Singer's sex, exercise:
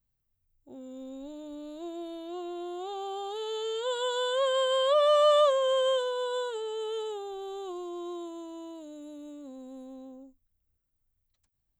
female, scales